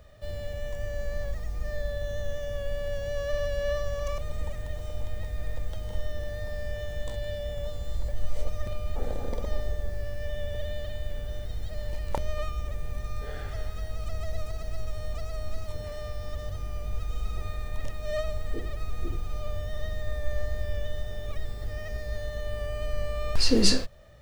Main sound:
mosquito